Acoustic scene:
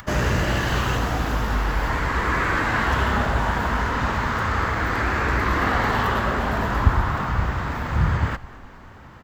street